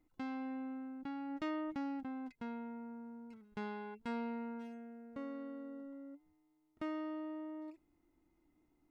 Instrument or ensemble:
acoustic guitar